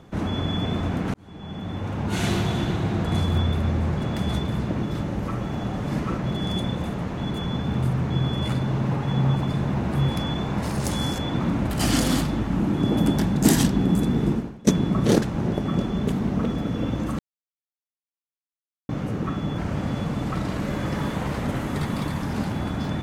Downtown LA 03
One in a set of downtown los angeles recordings made with a Fostex FR2-LE and an AKG Perception 420.
angeles, people, traffic, field, los, downtown, ambience, city, ambient, street, urban, field-recording